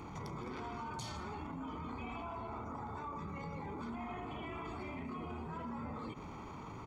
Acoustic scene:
cafe